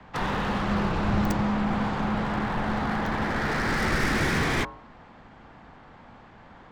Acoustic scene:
street